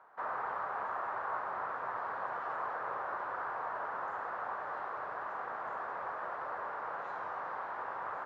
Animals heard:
Northern Cardinal